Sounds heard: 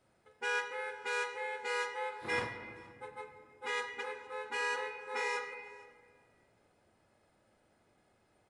vehicle horn and car horn and honking, car, motor vehicle (road), vehicle, alarm